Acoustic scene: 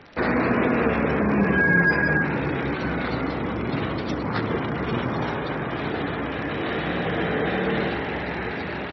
street